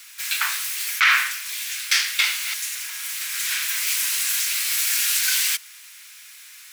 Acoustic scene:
restroom